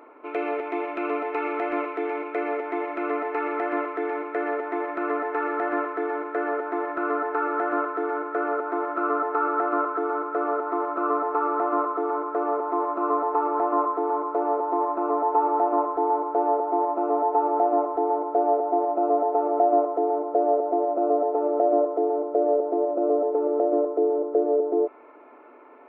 Georc DuBoe - Rise N' Shine pad track 2
Some basic synth with filter and effect
Acid, Psychedelic, Experimental, Mental, TB-03
loop, trance, electronic, acid